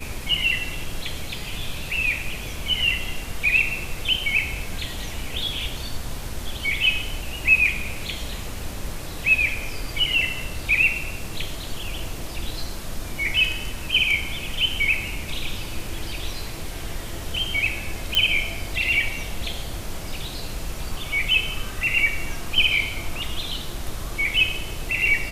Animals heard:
American Robin, Red-eyed Vireo